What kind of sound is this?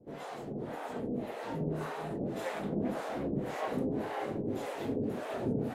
Fashionweek Messe Convention Atmo
a general atmosphere of the Berlin fashion week convention 2019. indoors at an old power station.
convention, fashion, indoors, atmosphere, berlin